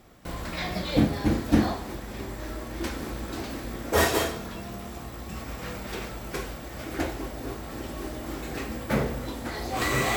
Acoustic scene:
cafe